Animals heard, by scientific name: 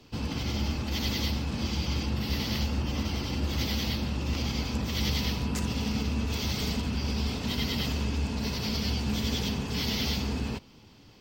Pterophylla camellifolia